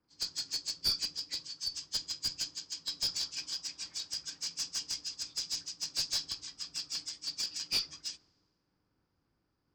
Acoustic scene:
kitchen